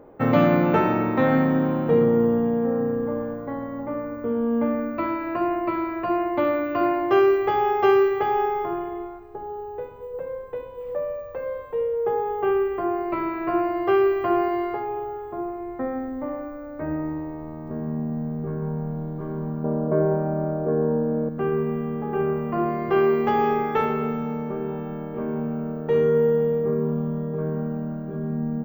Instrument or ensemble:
solo piano